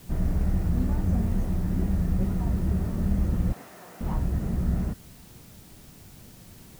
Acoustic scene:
bus